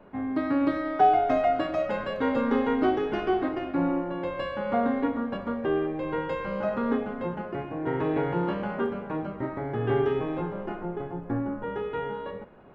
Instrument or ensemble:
solo piano